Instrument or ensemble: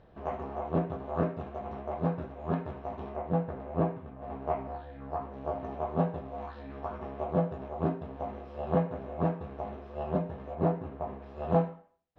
didgeridoo